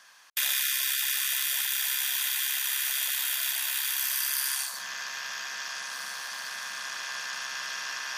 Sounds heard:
domestic sounds and home sounds